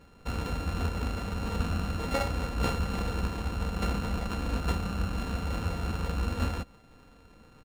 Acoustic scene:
subway station